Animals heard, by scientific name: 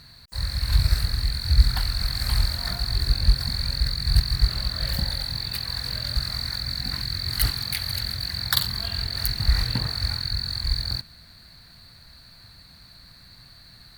Eunemobius carolinus